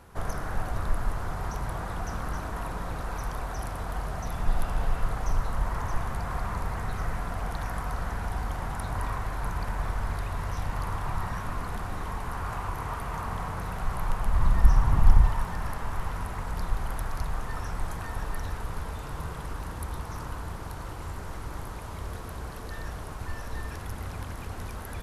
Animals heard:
Blue Jay, Northern Cardinal, Swamp Sparrow